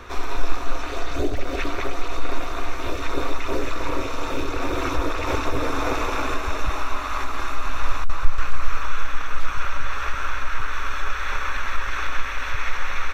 Metal container of milk injected with steam recorded with a contact mic into a Zoom H4N.